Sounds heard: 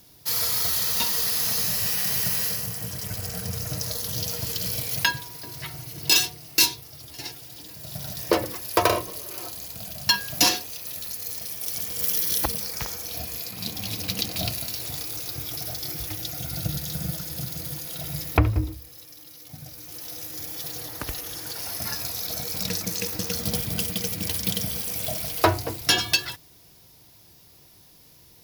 cutlery dishes, running water